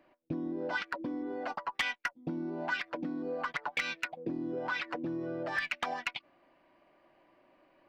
Wah-wah rhythmic riff on stratocaster guitar. Recorded using Line6 Pod XT Live.